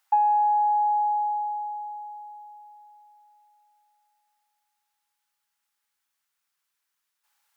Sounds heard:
mallet percussion, percussion, musical instrument, music